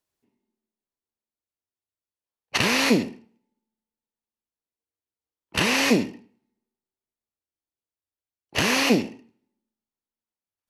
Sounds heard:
drill, power tool, tools